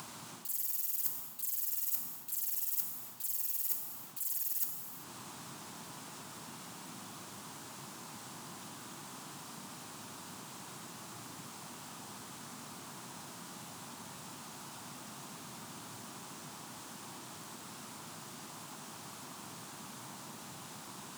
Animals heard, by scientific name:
Rhacocleis lithoscirtetes